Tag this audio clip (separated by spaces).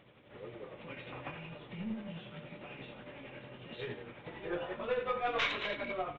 bar cafe coffee-shop espresso-machine La-Adrada public-chatter Spain tableware urbano vajilla